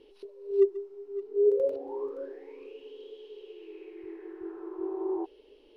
this is a soundscape i made in Audiomulch to simulate an alien planet's landscape scene